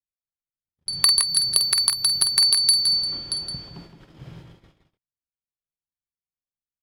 Large Glass Bell
A beautiful Glass Bell
Beautiful, Glass